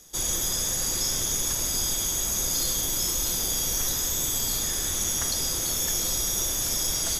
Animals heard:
Buff-throated Woodcreeper